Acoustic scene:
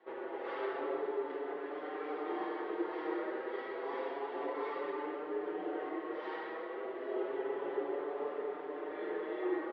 restaurant